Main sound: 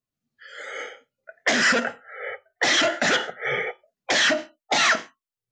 cough